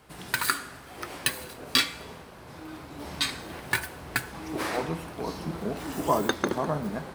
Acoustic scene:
restaurant